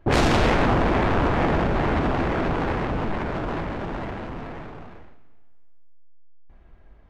Thunder 2 (30% Reverb)
A single clap of a sound that sounds similar to thunder with 30% reverb.
single, storm, thunderclap